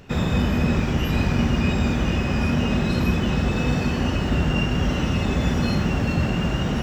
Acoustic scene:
subway